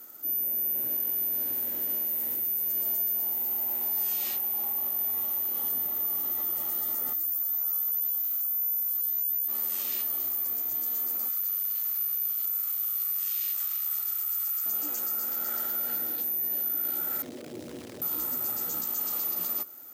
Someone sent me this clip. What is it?
Synthesized industrial background sound.